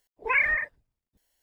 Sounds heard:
meow, cat, domestic animals and pets, animal